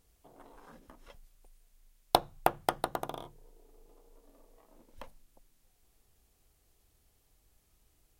Ping Pong Ball Hitting Floor
Letting a Ping Pong ball hit the floor a few times.
ball, bouncing, floor, light, ping, plastic, pong, table, weight